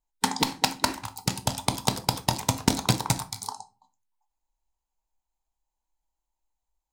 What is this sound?
Angry PC computer user - wild mouse click scrolling
agression, angry, audio, click, clicking, computer, crazy, impact, loser, lost, mad, mind, mouse, nerd, pc, scrolling, slamming, table, weird, wild